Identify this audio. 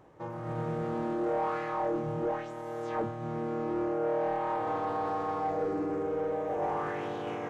Weird synth chord
Synthesizer with heavy saturation and sweeping eq.
sweep, synthesizer